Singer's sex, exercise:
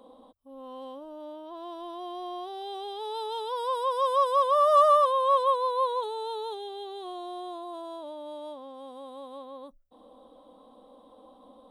female, scales